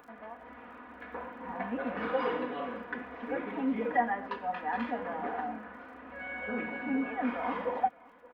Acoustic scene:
restaurant